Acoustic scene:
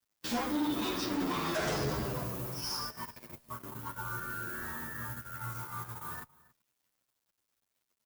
elevator